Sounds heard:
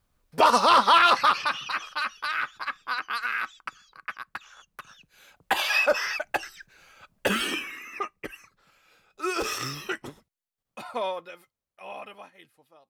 laughter, cough, human voice, respiratory sounds